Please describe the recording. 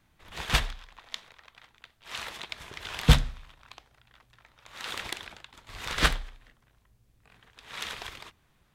Brown paper bag crumpling, rumpling, wrapping. Recorded with Rode mic on Zoom H4N.
bag, crumple, paper, paperbag, wrap, wrapping